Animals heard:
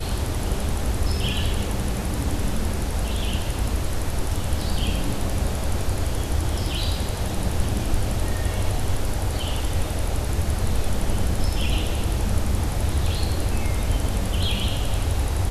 Eastern Wood-Pewee, Red-eyed Vireo